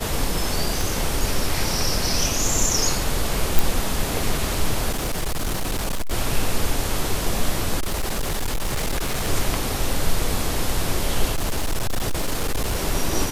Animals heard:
Black-throated Green Warbler, Northern Parula